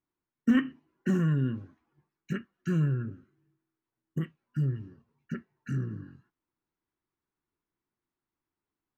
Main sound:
throat clearing